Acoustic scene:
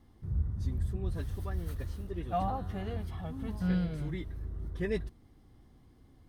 car